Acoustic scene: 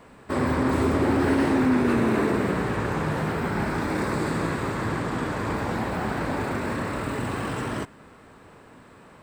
street